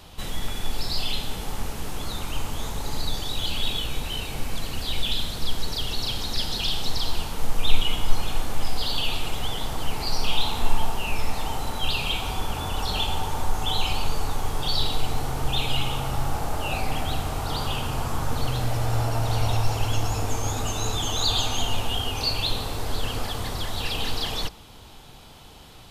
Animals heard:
American Robin, Black-and-white Warbler, Black-capped Chickadee, Eastern Wood pewee, Ovenbird, Red-eyed Vireo, Scarlet Tanager, Veery